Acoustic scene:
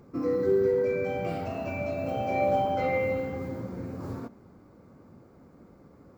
subway station